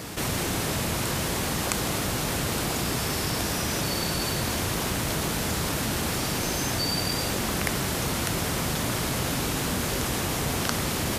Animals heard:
Black-throated Green Warbler